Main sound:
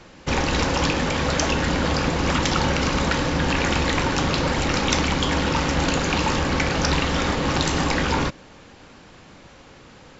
pump